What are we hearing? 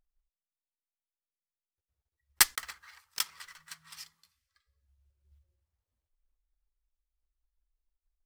Light Electronics Shaking
A sound of light electronics being briefly shaken. A little plasticy, with loose components, for some sort of small doodad. Recorded on Blue Snowball for The Super Legit Podcast.